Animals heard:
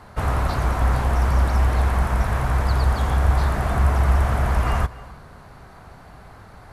American Goldfinch, Red-winged Blackbird